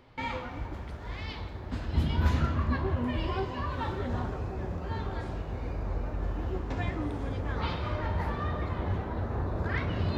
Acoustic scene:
residential area